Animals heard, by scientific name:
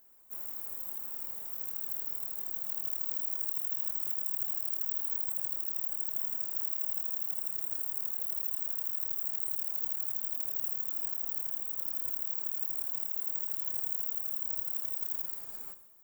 Conocephalus fuscus